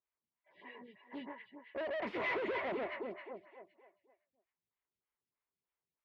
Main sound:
sneeze